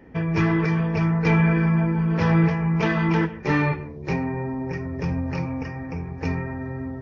I am creator of this piece. Me playing on my Gibson Les Paul electric guitar. I made this so it can be looped and played repeatedly.
electric-guitar, free, guitar, music, original-music, streaming, video-game, video-music